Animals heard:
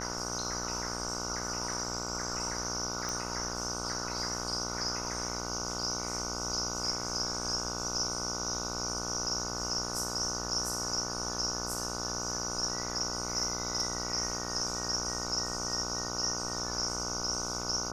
Barred Forest-Falcon, Black-faced Antthrush, Buff-throated Woodcreeper, Collared Trogon, Gray Antbird, Plain-winged Antshrike, Purple-throated Fruitcrow, Russet-backed Oropendola, Thrush-like Wren